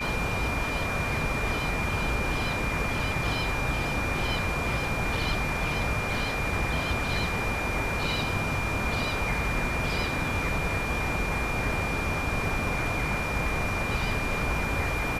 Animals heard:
Bronze-winged Parrot